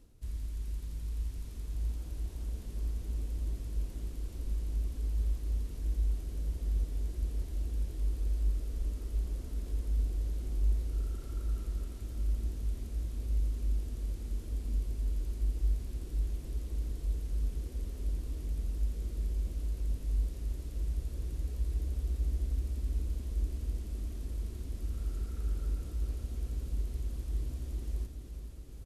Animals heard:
Downy Woodpecker